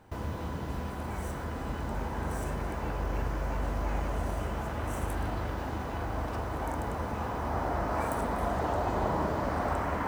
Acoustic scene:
street